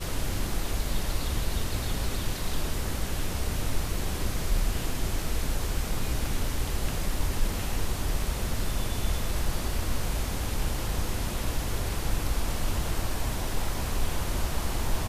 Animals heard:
Ovenbird, White-throated Sparrow